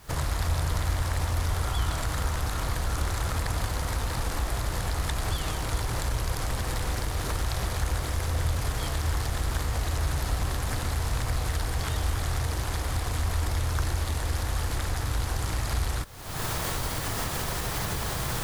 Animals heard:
Yellow-bellied Sapsucker